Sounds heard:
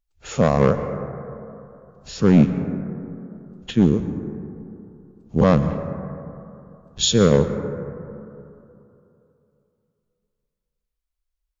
speech synthesizer, speech, human voice